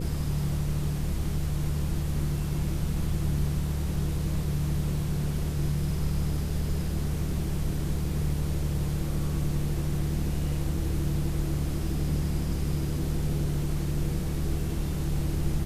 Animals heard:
Dark-eyed Junco